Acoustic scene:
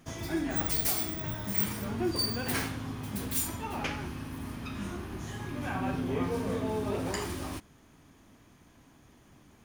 restaurant